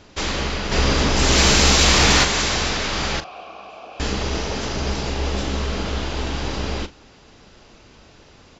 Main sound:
fan